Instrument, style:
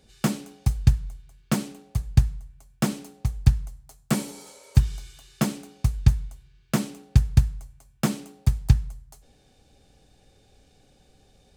drum kit, rock